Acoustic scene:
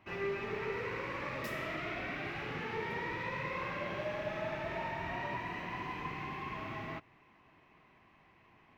subway station